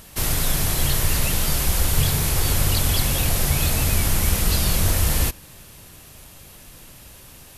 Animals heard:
Hawaii Amakihi, House Finch